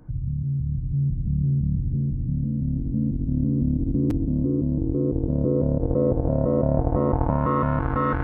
repetitive sound kinda spooky